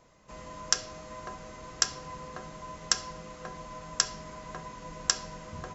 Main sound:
valve